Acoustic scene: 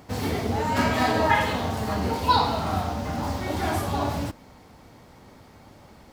cafe